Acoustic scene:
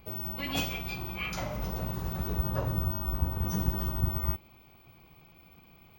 elevator